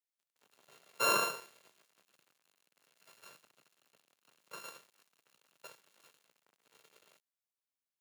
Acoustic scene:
cafe